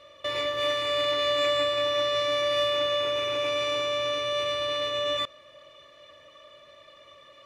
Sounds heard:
bowed string instrument, musical instrument, music